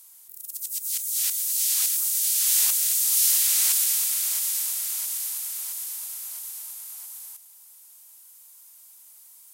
spin out
sweep, spot, fx